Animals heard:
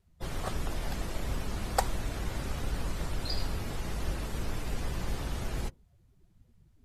Yellow-bellied Flycatcher